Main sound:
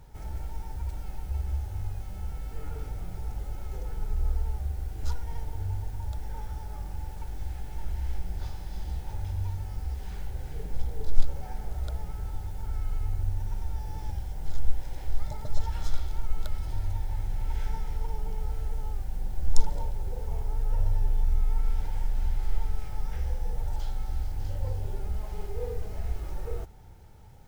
mosquito